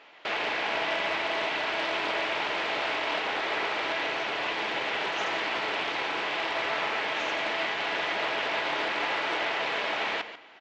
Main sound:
fan